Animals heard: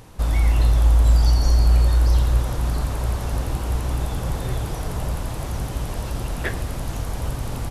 Gray Catbird, Red-winged Blackbird